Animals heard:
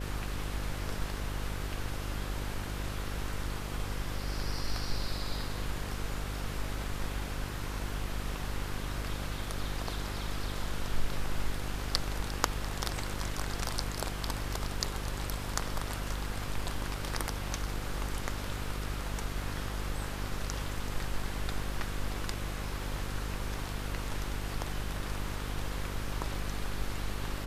Ovenbird, Pine Warbler